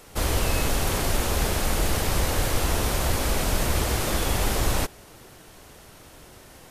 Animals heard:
Black-headed Grosbeak